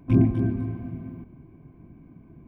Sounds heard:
organ, keyboard (musical), musical instrument, music